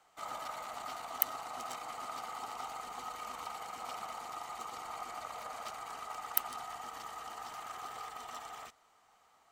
Rare 8mm film camera "quarz 1x8s". There are different fps modes and sound of cassete ejecting/embeding in the final.
Recorded with:
MBOX Pro audio interface.
AKG C414.
shutter, camera, historic, machine, soviet, vintage, film, 8mm, rachet, rickety, super8, russian, rare